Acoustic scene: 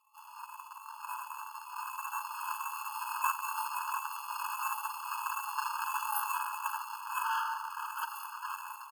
subway